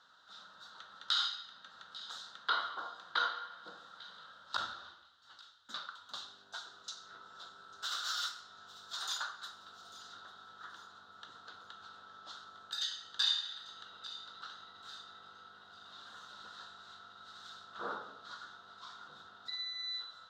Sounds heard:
cutlery dishes, microwave